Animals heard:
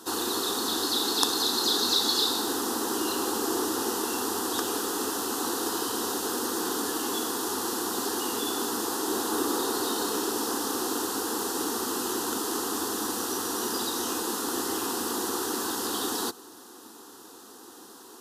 Black-throated Green Warbler, Ovenbird, Red-eyed Vireo